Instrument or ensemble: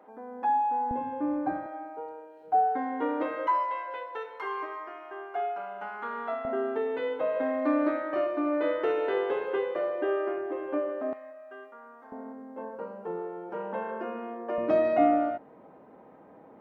solo piano